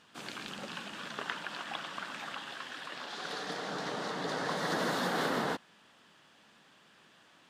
Close recording of medium-sized waves washing up onto a stony beach. The stones create a very distinctive sound when the waves wash up onto them. Windy weather. Withernsea Beach, East Yorkshire 28 May 2015. Recorded with a 5th generation iPod touch.